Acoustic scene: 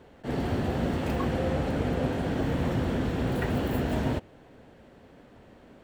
subway